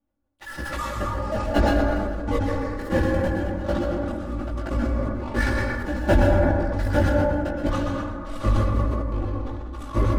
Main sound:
laughter